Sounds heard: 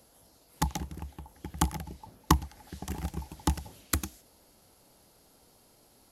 keyboard typing, running water